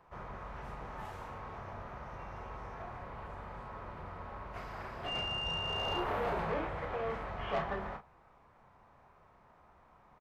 Central Line to Ealing Broadway
Recording of the train from central London out West to Ealing. Includes the recorded announcements and closing-door chimes, and the noise of the rails. Ends as the train stops at Shepherd's Bush.
london, london-underground, subway, train